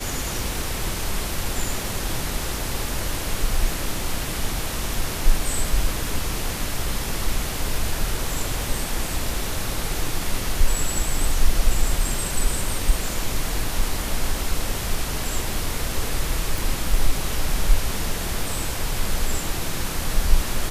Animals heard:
Golden-crowned Kinglet